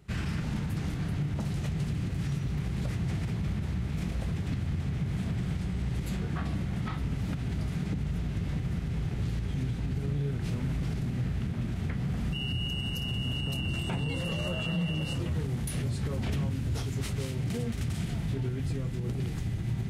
TRAM ride inside
Tramvaj Škoda 14T, Prague
inside, ride, tramway, transport